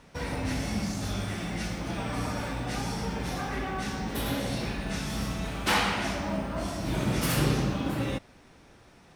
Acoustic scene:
cafe